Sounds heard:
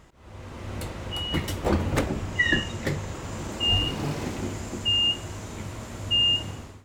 sliding door, train, rail transport, vehicle, door, domestic sounds and home sounds